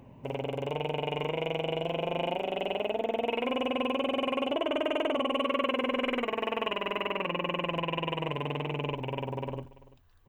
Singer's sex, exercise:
male, scales